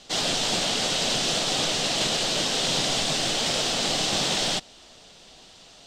Waterfall/Cascade sounds
This is the sound of a 8 meter waterfall, cascade that is that big but with a high flow of water.
creek, field-recording, nature, stream